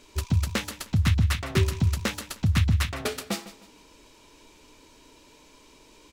Food Beats 1
Roland MC-303 drumkit.
beats, drumloop, drums, hip-hop, loop, old-school